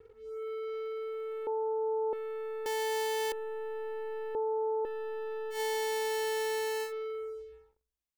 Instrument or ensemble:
alto saxophone